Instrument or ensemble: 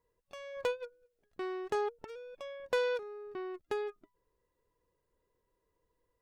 acoustic guitar